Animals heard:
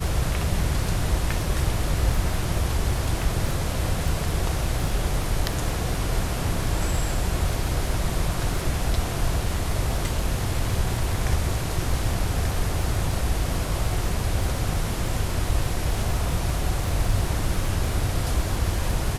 unidentified bird